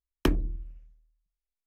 WATERKICK FOLEY - HARM LOW 05
Bass drum made of layering the sound of finger-punching the water in bathtub and the wall of the bathtub, enhanced with lower tone harmonic sub-bass.
bassdrum, foley, kick, percussion